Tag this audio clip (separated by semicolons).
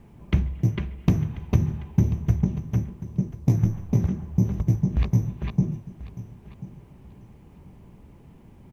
works-in-most-major-daws; 100bpm; MrJkicKZ; Bass-Drum; groove; Loop; 4-4; MrJimX; Drums; MrJworks; Urban-Forest